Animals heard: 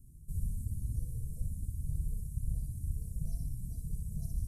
Canada Goose, Tufted Titmouse